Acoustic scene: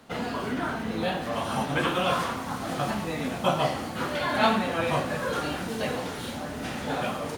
crowded indoor